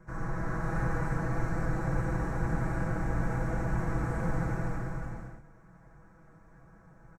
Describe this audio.
juice fridge
This is the sound of the juice refrigerator at the CoHo, a cafe at Stanford University.